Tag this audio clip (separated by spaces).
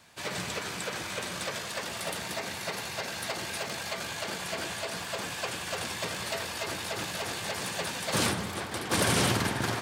motor run start generator